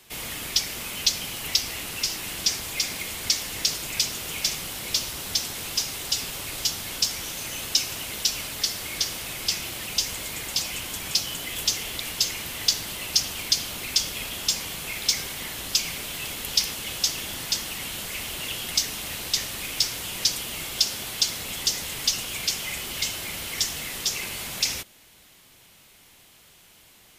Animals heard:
Northern Double-collared Sunbird